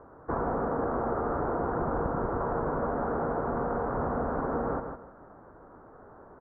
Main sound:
fan